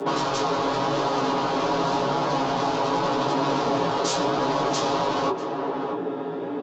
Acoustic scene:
subway